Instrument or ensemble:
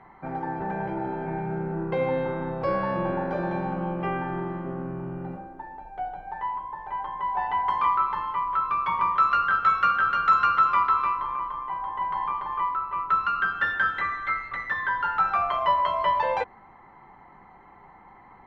solo piano